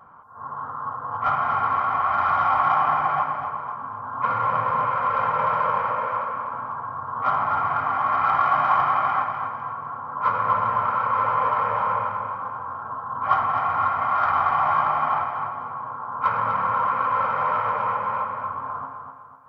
Breathing Man Machine 2
A new breath of an android, robot, a machine or an alien. created with the plex synthesizer.
This time: more FX.... guitar amp, stomps, chorus....
alien, android, artificial, bionic, cyborg, galaxy, machine, mechanical, robot, space, spaceship